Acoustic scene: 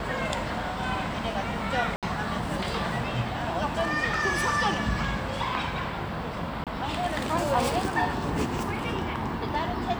residential area